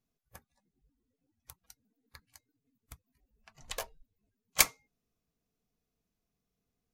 office door keypad
One of those keypad lock security systems attached to an office door. (code 3621Z)